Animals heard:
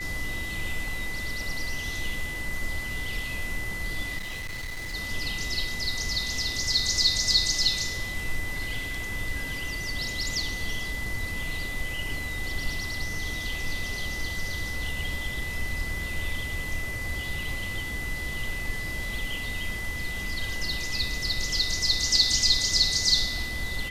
Black-throated Blue Warbler, Chestnut-sided Warbler, Eastern Wood pewee, Ovenbird, Red-breasted Nuthatch, Red-eyed Vireo, Wood Thrush